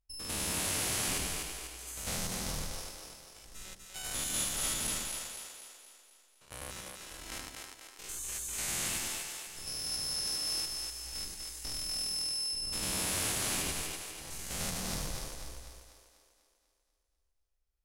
You take a game that you can put in standby (ie Golden Sun) and remove the cartridge then take it out of standby.